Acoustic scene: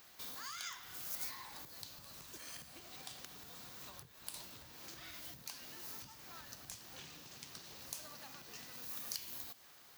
residential area